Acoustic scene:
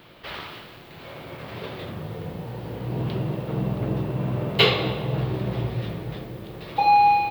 elevator